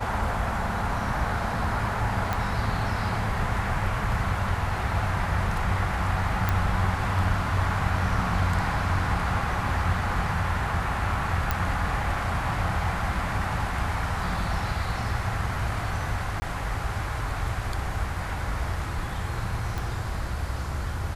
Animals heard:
Common Yellowthroat